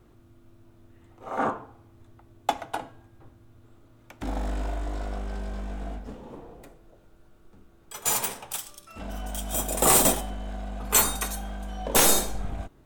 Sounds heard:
coffee machine, cutlery dishes, phone ringing